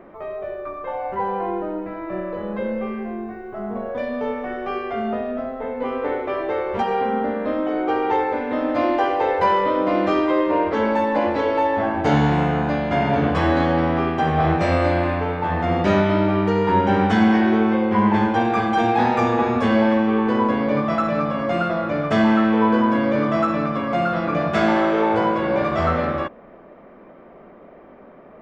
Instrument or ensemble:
solo piano